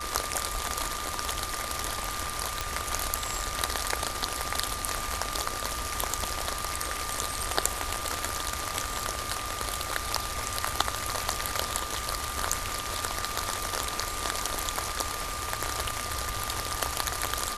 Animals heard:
Brown Creeper